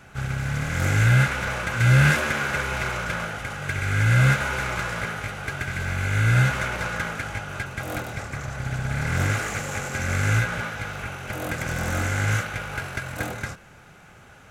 Moottoripyörä, vanha, kaasutus / An old motorbike, start, revving, switch off, Messerschmitt, 191 cm3, a 1962 model, roofed
Messerschmitt, katettu, 191 cm3, vm 1962. Käynnistys, kaasuttelua, moottori sammuu, lähiääni. (Messerschmitt KR 200, 10 hv, 2-tahtinen).
Paikka/Place: Suomi / Finland / Riihimäki
Aika/Date: 02.09.1990
Yle, Motorbikes, Finnish-Broadcasting-Company, Tehosteet, Motorcycling, Field-Recording, Finland, Yleisradio, Soundfx, Suomi